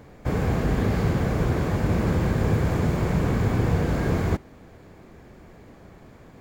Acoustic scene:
subway